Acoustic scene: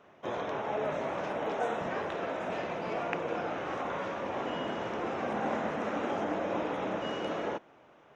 crowded indoor